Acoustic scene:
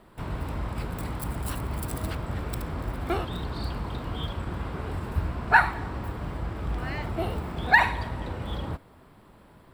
park